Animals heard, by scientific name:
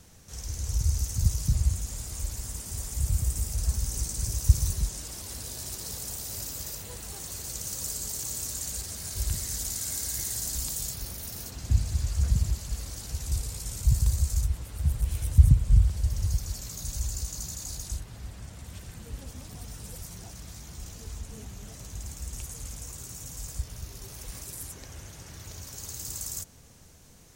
Chorthippus biguttulus